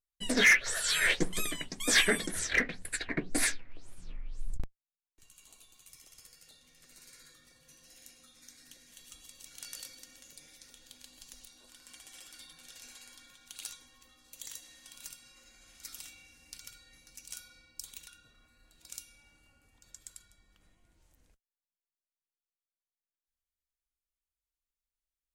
SonicPostcard HD Ben&Xan
Here is Ben & Xan's composition. It is also a almost a combination of an abstract piece of sound art and the a sonic postcard concept. I think they have used some of their mySounds in here which was not the idea, but regardless, it is a really interesting mix of sounds, some of which have had effects put on them and others which don't. Have a listen and see what you think. Can you identify the sounds?
Ben, humprhy-davy, UK